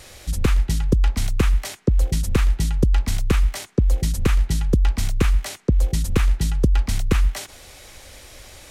19 summer full
126-bpm, drum-loop, loop, minimal-house, patterns, percussion, percussion-loop